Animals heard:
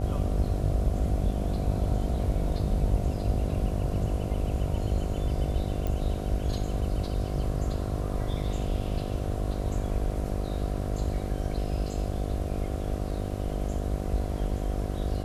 Northern Flicker